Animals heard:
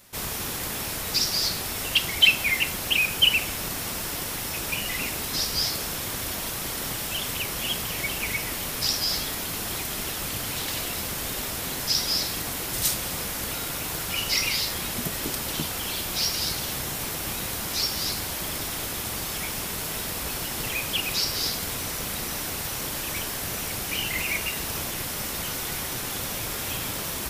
African Paradise-Flycatcher, Common Bulbul